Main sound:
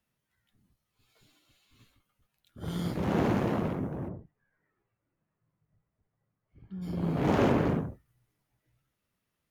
sigh